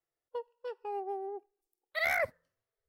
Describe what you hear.
Monkey noise (imitation) 2
Needed some cheeky monkey noise for an infographic I made and just randomly mumbled into a mic. (Genesis Radium 400)
ape, chimp, chimpanzee, monkey